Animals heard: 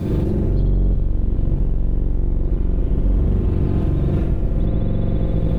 Erckel's Francolin, Eurasian Skylark, Hawaii Amakihi, Warbling White-eye